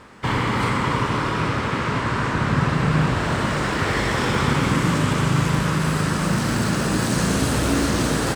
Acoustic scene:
street